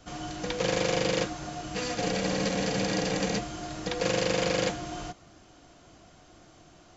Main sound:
slide rail